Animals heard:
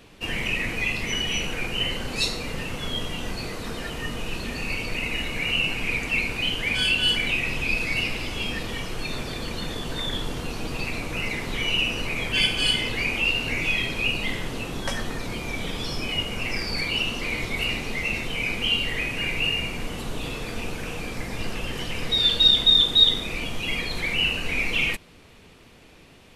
Hawaii Amakihi, Iiwi, Red-billed Leiothrix